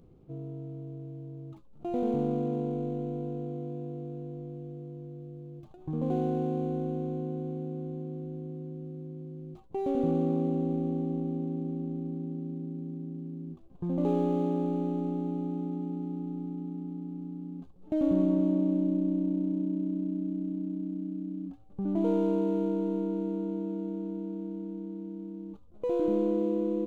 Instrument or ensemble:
electric guitar